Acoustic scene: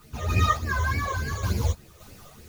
park